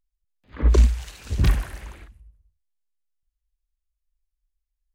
gore hit 3
Some sounds designed from only animal sounds for a theatre piece i did.
low, cinematic, game, stinger, sound-design, kick, gore, hit, horror, Animal